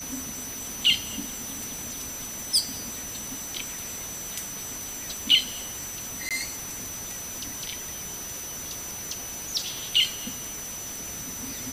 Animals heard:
Fork-tailed Drongo, Red-headed Weaver, Somali Tit